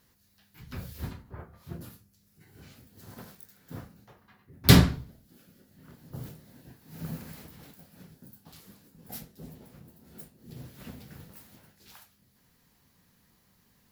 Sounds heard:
wardrobe drawer open close